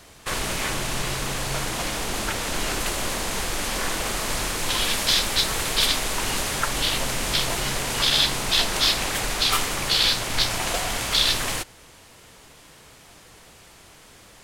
Forêt de Bambou // Bamboo forest
Small bamboo Forest, with all the naturel sounds you can expect, birds, insects wind. Recorded with a Zoom H6 late in the afternoon
Midside Mic //raw
un enregistrement effectué en fin d'après midi dans une petite forête de Bamboo an bordure d'une petite route au menu bruits de bambou balayé par le vent des oiseaux des insectes des craquement.
Enregistré avec un zoom H6 // MS raw
field-recording, forest, France, insects, nature, wind